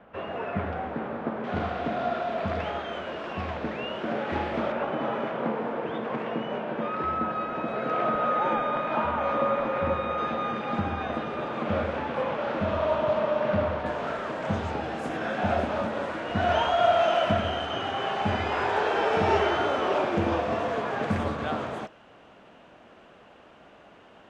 Charleroi's Zebra supporters singing and reaction, around 30m away.
song, shouting, football, cheers, fans